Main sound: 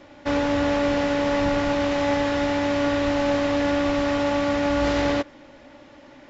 fan